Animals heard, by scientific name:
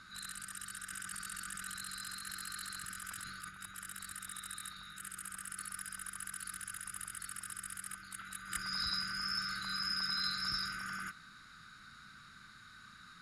Tettigonia viridissima